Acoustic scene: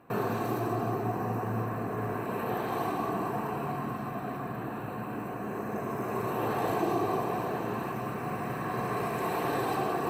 street